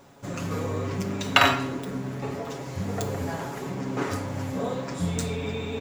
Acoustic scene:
restaurant